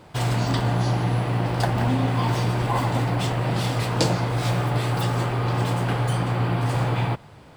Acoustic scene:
elevator